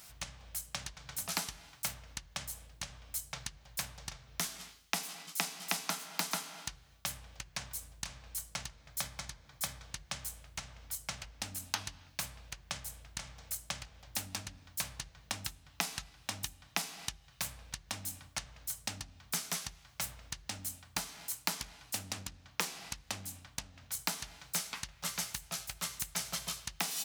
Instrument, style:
drum kit, jazz